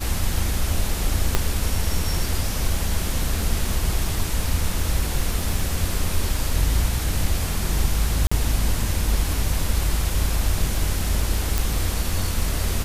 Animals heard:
Black-throated Green Warbler